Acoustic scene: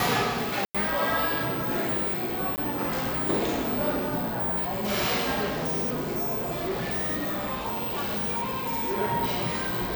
cafe